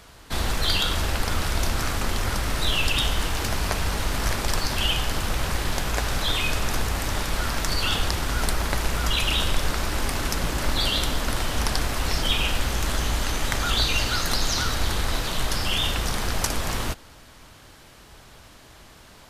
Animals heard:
Black-and-white Warbler, Chestnut-sided Warbler, Ovenbird, Red-eyed Vireo